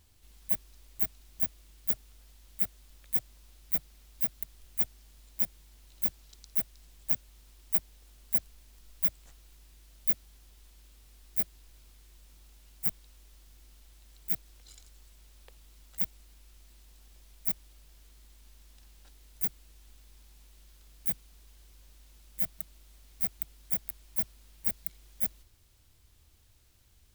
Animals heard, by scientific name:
Phaneroptera falcata